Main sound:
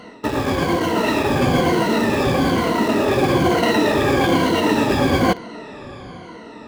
bird chirp